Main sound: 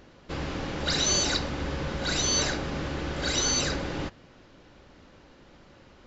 slide rail